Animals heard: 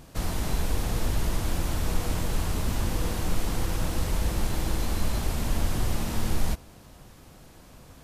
Yellow-rumped Warbler